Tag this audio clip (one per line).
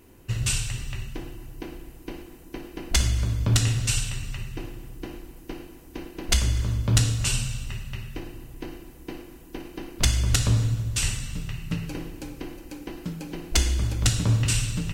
bongo
samples